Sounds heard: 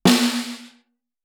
snare drum, drum, percussion, musical instrument, music